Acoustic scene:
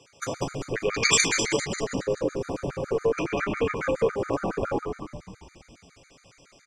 restaurant